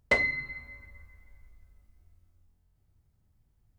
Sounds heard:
piano, keyboard (musical), musical instrument, music